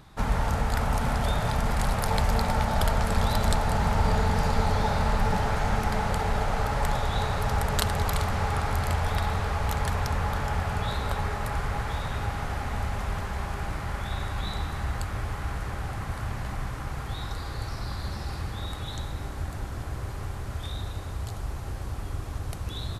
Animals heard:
Common Yellowthroat, unidentified bird